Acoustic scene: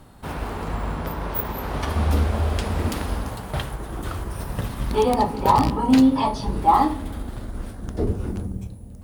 elevator